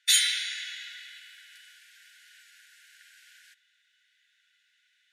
Sword Slice 16
Sixteenth recording of sword in large enclosed space slicing through body or against another metal weapon.
slash, foley, sword, slice